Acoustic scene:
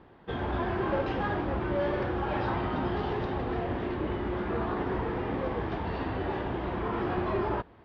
crowded indoor